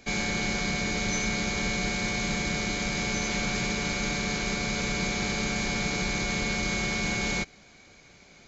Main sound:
pump